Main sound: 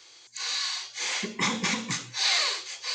throat clearing